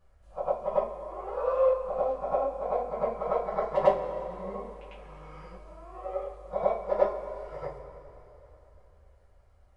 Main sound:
laughter